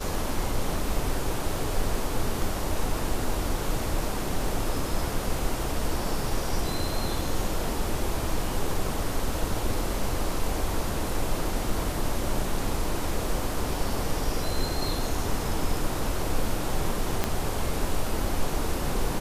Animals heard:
Black-throated Green Warbler